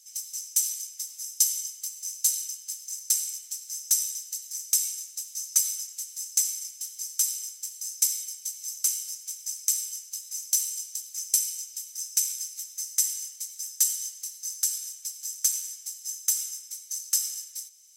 We are the world - tambourines
I made a drum recording of We are the world, and this is the tambourine track for it. Two different rhythms, on the snare in the middle of the song, and 1/16ths with backbeat accentuation in the end (after the key change).
There is also a drums track and handclap track for the song, synced.